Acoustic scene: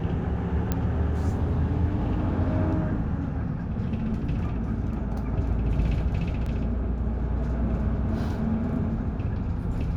bus